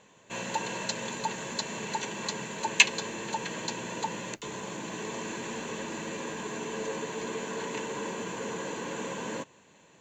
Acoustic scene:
car